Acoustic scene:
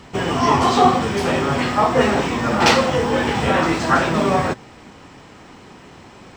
cafe